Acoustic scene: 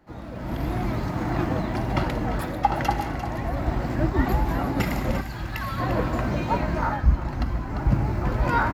park